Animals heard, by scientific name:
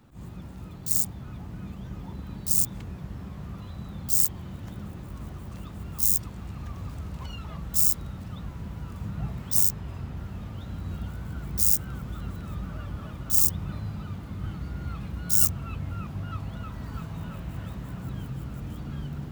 Chorthippus brunneus